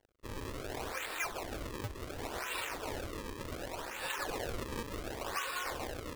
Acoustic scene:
crowded indoor